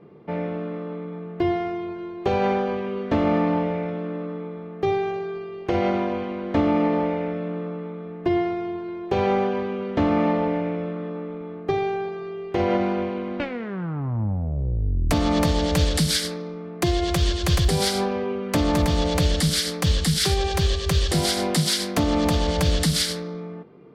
Piano Dubstep
Short Dubstep-Piano Sample
Done in Fruity Loops with Nexus and Sytrus
Dubstep-Piano, Sample, Short